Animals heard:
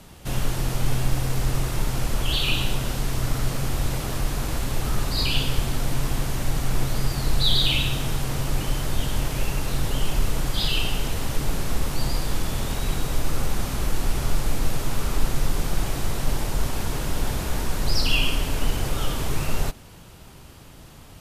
Eastern Wood pewee, Red-breasted Nuthatch, Red-eyed Vireo, Scarlet Tanager